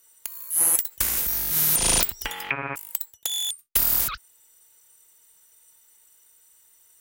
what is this
BuzzBeats 120bpm05 LoopCache AbstractPercussion
Abstract Percussion Loop made from field recorded found sounds
Percussion, Loop